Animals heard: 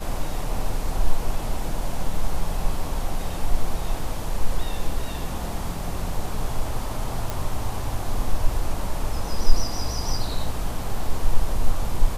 Blue Jay, Yellow-rumped Warbler